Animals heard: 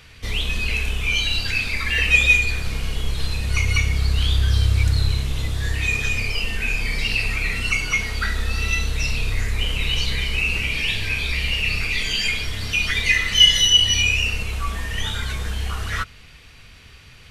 Hawaii Amakihi, Iiwi, Red-billed Leiothrix